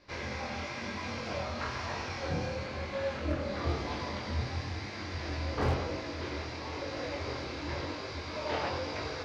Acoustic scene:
restroom